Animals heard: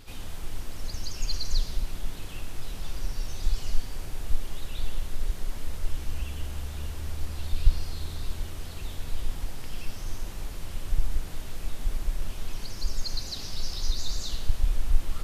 American Crow, Black-throated Blue Warbler, Chestnut-sided Warbler, Common Yellowthroat, Red-eyed Vireo